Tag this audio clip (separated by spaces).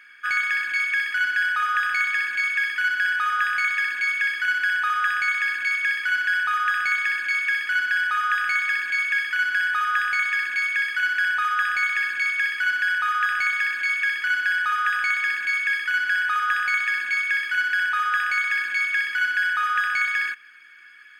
Alien Ambient Audio awe Background Dub Dubstep Effect Electronic Funny Noise Sci-Fi Sound Spooky suspense Synth Weird wonder